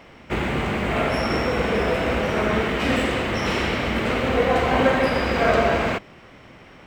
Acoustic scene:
subway station